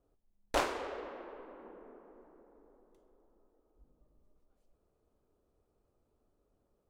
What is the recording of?
In the forest real shooting with a shotgun caliber 20.
The microphones are placed about 15 meter away because of the sound level they can handle.
Microphones Line audio two CM3 and one OM1(for ambience)
Audacity + Wavelab